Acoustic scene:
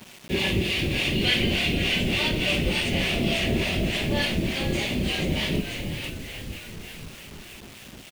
subway